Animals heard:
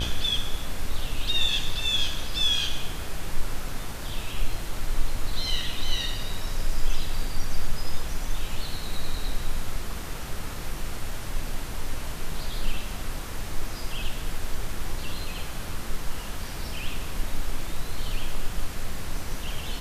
Black-throated Green Warbler, Blue Jay, Eastern Wood pewee, Red-eyed Vireo, Winter Wren